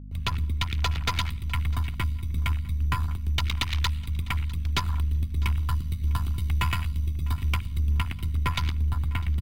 Loop made with Propellerheads Reason with a good sub base. 130 bpm